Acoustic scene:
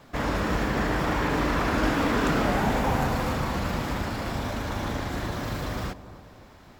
street